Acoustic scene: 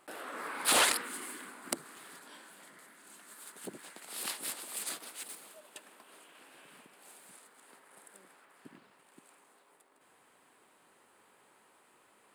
street